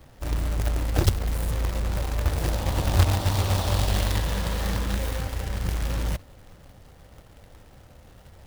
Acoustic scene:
car